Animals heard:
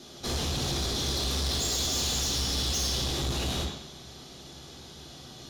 Black-capped Chickadee, Ovenbird, Red-eyed Vireo, Veery